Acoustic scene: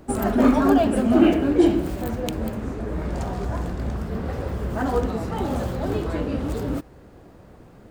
subway station